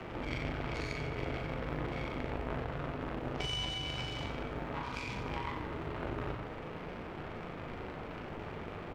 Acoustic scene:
elevator